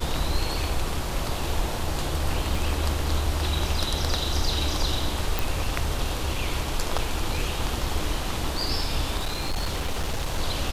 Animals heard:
Eastern Wood pewee, Ovenbird